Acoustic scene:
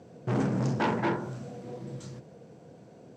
elevator